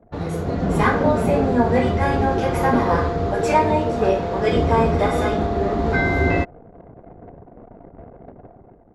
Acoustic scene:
subway